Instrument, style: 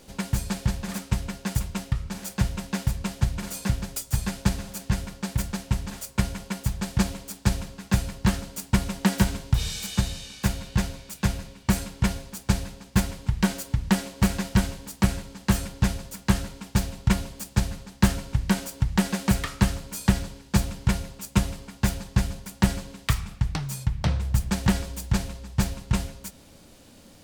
drum kit, latin